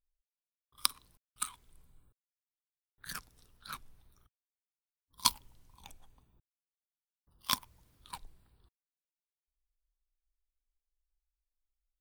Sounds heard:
chewing and mastication